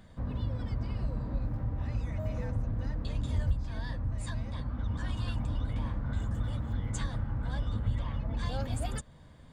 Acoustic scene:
car